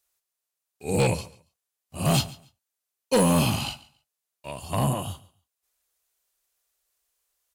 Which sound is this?
Strong Man Surprised
You gave a strong man a sweet little kitten. Finally, he was hungry.
male, deep, man, voice